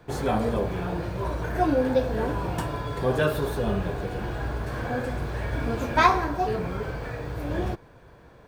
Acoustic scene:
restaurant